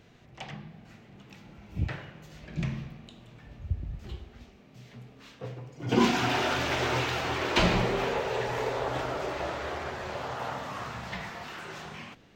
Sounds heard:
door open close, footsteps, toilet flushing